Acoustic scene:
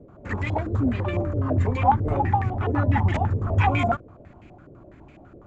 car